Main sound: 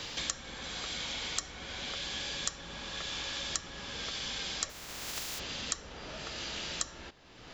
valve